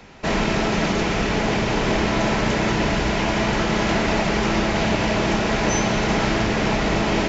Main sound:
fan